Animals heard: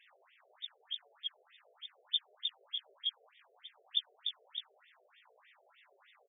Pygmy Batis, Yellow-breasted Apalis